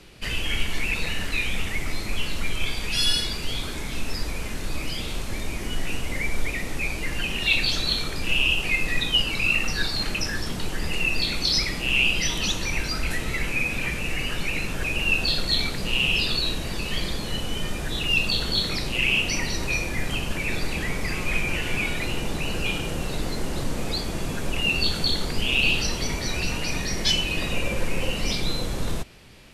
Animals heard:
Hawaii Akepa, Hawaii Amakihi, Hawaiian Goose, Iiwi, Red-billed Leiothrix